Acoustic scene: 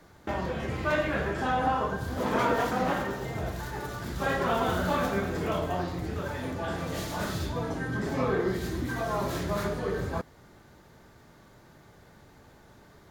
crowded indoor